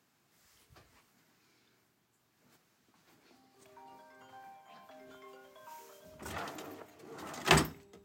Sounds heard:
phone ringing, wardrobe drawer open close